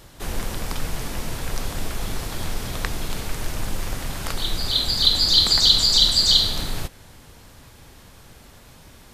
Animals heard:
Ovenbird